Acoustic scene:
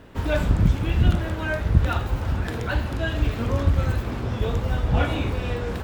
restaurant